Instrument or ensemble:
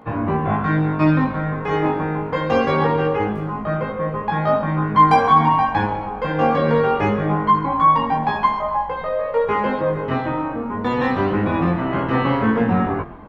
solo piano